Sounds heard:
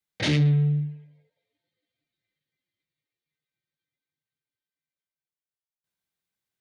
guitar, plucked string instrument, musical instrument, music